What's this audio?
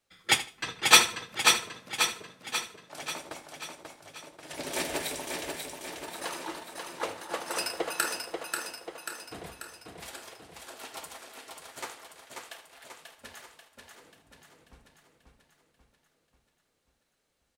Rummaging and looking through cabinet doors in a kitchen.